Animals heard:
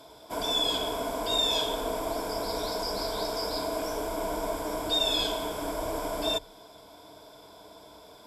Blue Jay, Common Yellowthroat